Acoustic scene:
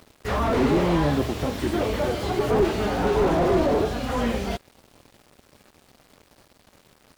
restaurant